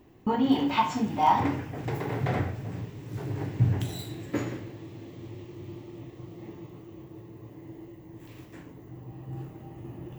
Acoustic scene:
elevator